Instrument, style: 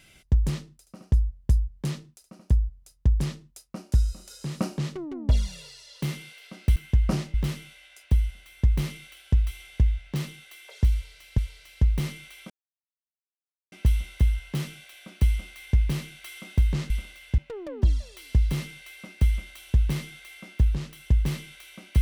drum kit, rock